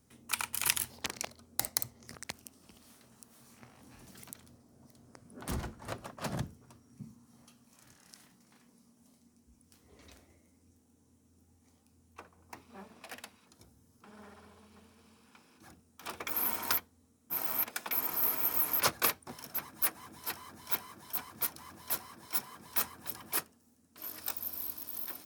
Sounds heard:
keyboard typing, window open close